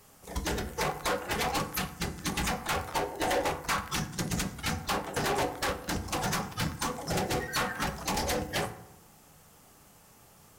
underworld march
a HEAVILY processed tapping on a table sound
processed, beat, experimental